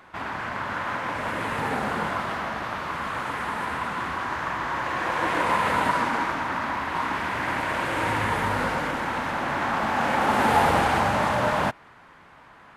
Cars passing in both directions. Recorded on Columbus Drive near Grant Park in Chicago. Equipment: Zoom H4N, 80Hz low cut and general limiter enabled.
ambient, automobiles, background